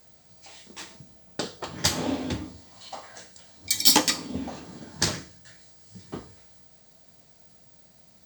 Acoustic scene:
kitchen